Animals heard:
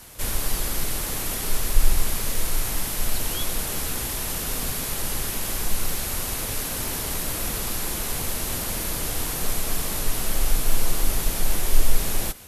House Finch